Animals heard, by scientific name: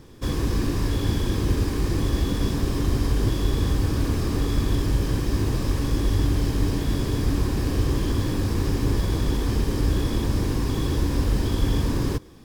Oecanthus pellucens